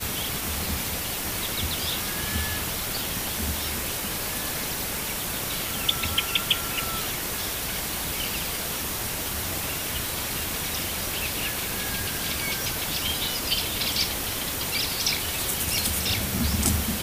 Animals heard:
African Thrush